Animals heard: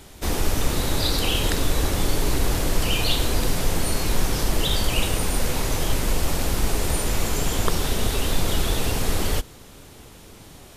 Black-capped Chickadee, Red-eyed Vireo